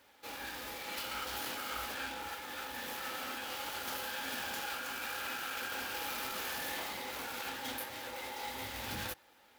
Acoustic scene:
restroom